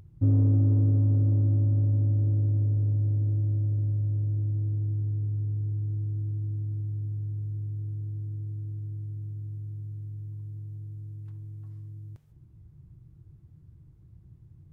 downward gongs
A descending series of gong strikes, from a field recording and later edited and processed for an original score